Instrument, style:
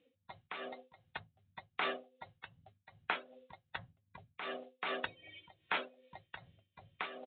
drum kit, rock